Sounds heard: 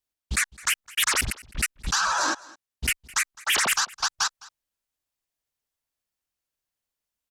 scratching (performance technique), musical instrument, music